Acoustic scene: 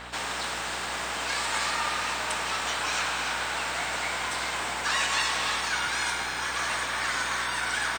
residential area